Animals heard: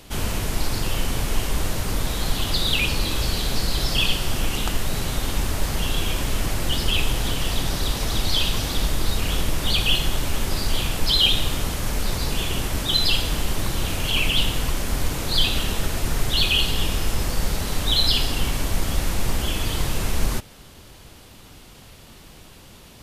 Ovenbird, Red-eyed Vireo